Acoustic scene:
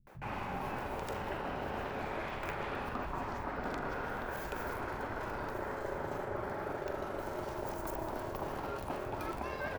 residential area